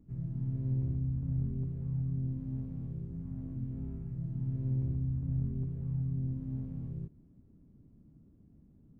kaos ambience 4
Background sounds - experiment #4